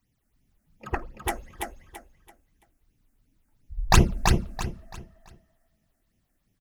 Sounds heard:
car, motor vehicle (road), vehicle